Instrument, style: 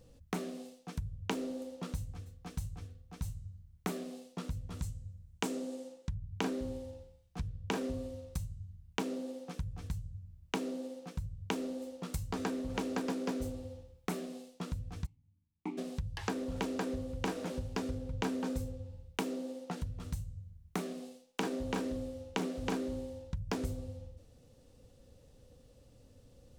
drum kit, hiphop